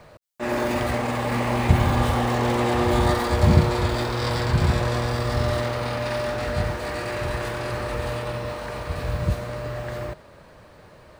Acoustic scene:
residential area